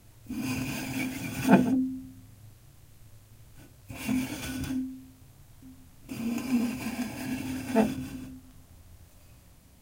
full soda can slid across table. Four instances. Recorded with a Sony ECM-99 stereo microphone to SonyMD.